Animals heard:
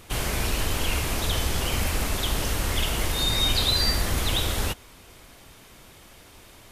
Black-headed Grosbeak, Hermit Thrush